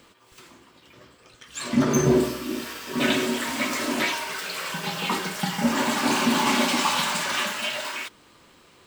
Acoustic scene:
restroom